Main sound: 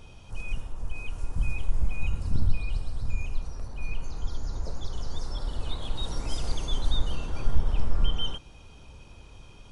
bird chirp